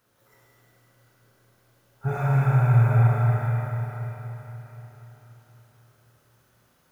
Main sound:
sigh